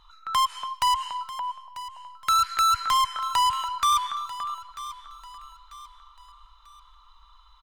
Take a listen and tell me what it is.
Live Yukko Whistle Synth 02 94BPM
live yukko whistle synth
live, synth, whistle, yukko